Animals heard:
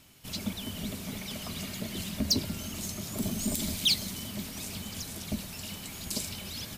Scarlet-chested Sunbird